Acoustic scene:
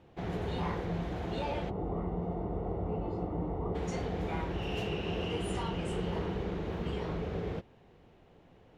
subway